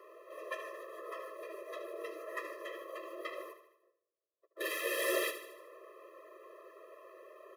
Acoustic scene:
kitchen